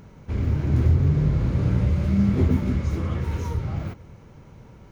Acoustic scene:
bus